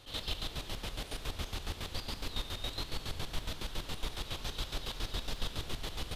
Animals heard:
Eastern Wood pewee, Mourning Warbler, Ovenbird